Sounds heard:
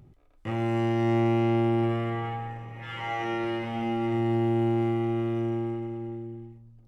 bowed string instrument, musical instrument, music